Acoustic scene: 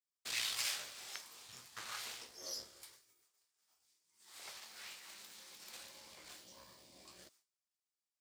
elevator